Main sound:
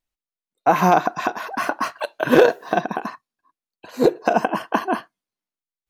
laughter